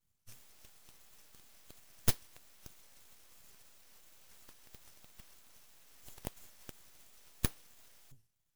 Short Revolver handling
A small .22 caliber "gut gun" revolver. The bullet is longer than the barrel. I used a small desktop mic (not sure of the brand name, but it was pretty cheap), recording directly into my computer. Recorded in a small room. Cocking, dry-firing, cylinder removal/insertion, etc. included on the recording.
gun, gutgun, handgun, pistol, revolver